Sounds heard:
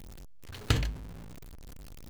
slam, door, domestic sounds and home sounds